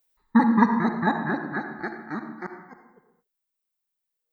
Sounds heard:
laughter, human voice